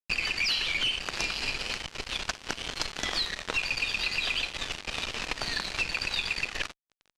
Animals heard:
Apapane